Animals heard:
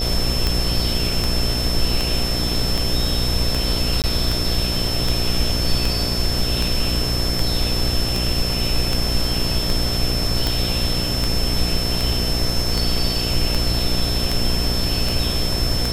Black-throated Green Warbler, Ovenbird, Red-eyed Vireo